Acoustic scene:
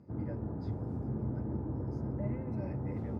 car